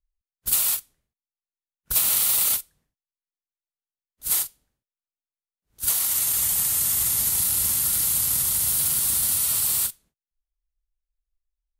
Household - Aerosol -Can - Spray
Close up recording of multiple deodorant sprays
Aerosol, air, burst, can, deodorant, spray, spraycan